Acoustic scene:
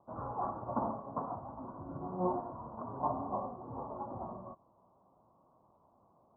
crowded indoor